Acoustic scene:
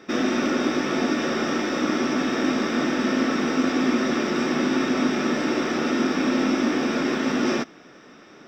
subway